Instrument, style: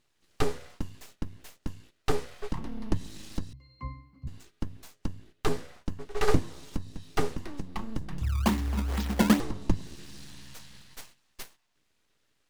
drum kit, pop